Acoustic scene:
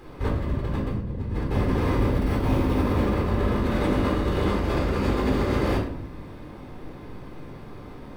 street